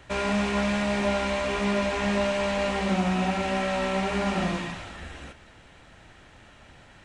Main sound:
chainsaw